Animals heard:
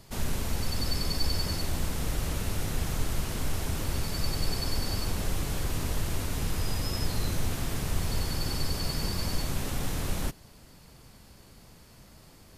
Black-throated Green Warbler, Dark-eyed Junco